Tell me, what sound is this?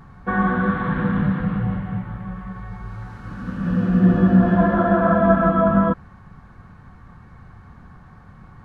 Creepy dream call
a distant distorted voice calling
creepy, scary, voice, call, dream, horror, distorted